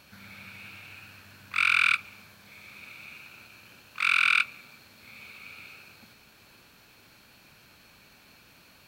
Trill trill croak
Common American toad calling out during the night near a pond in gallant,Alabama.